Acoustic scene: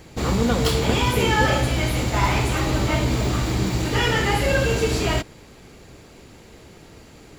cafe